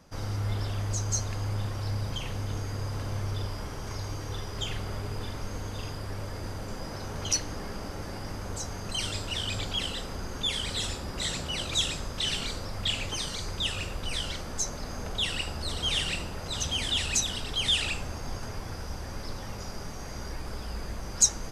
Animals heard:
Boat-billed Flycatcher, Rufous-capped Warbler